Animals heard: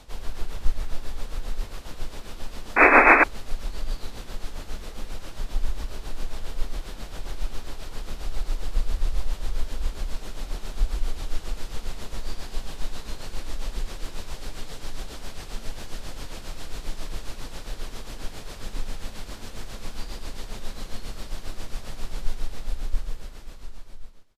Eastern Wood pewee